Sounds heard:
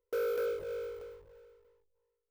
alarm